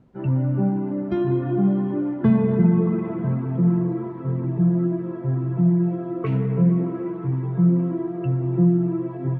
Ambient guitar X1 - Loop mode.
Synths: Ableton live,S3,Kontakt,Yamaha piano.